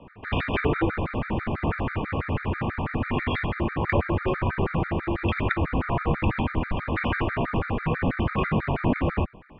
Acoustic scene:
restaurant